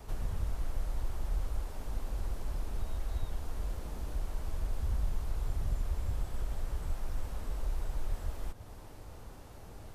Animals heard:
Golden-crowned Kinglet, Mountain Chickadee